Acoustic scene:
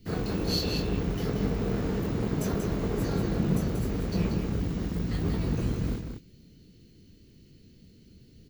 subway